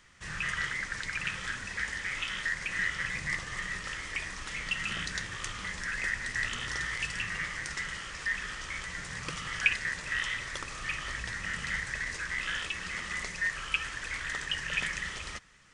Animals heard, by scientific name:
Boana bischoffi, Scinax perereca, Sphaenorhynchus surdus